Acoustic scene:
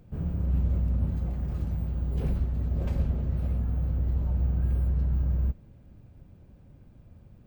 bus